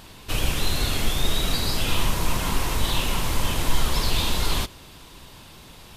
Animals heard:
Common Yellowthroat, Eastern Wood pewee, Red-eyed Vireo